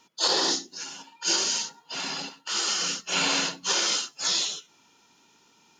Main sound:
sniff